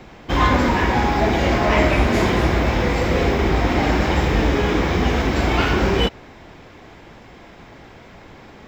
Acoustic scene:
cafe